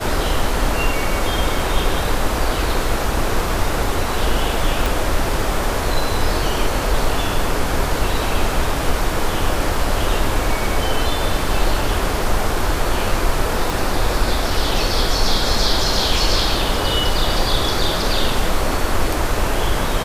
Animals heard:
Hermit Thrush, Ovenbird